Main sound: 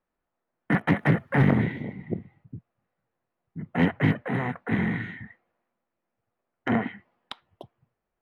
throat clearing